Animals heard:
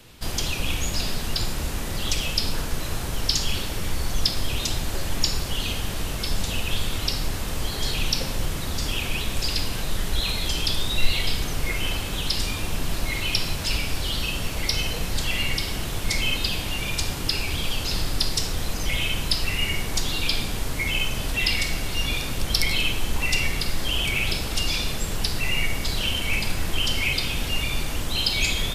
American Robin, Eastern Wood pewee, Red-eyed Vireo